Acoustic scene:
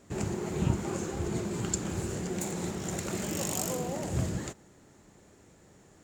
park